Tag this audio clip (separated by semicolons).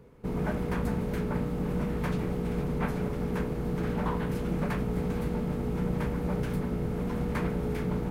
dryer; laundry; washer; basement